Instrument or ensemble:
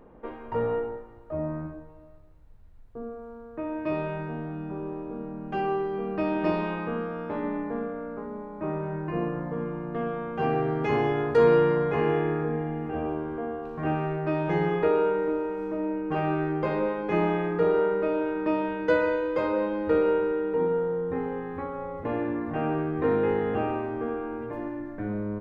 solo piano